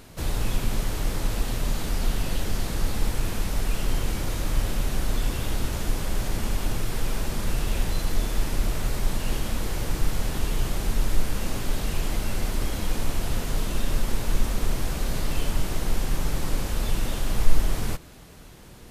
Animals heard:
Hermit Thrush, Ovenbird, Red-eyed Vireo